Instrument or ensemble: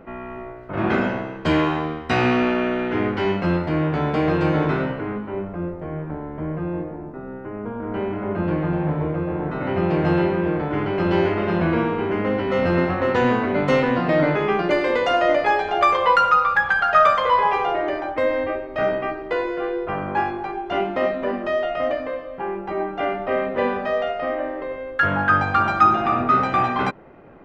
solo piano